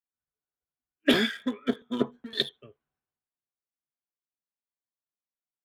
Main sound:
cough